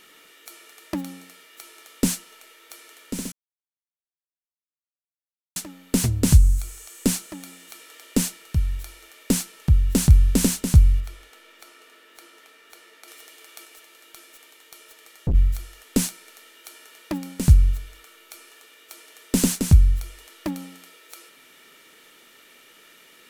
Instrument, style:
drum kit, jazz